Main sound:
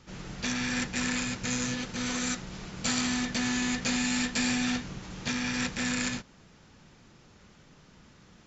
slide rail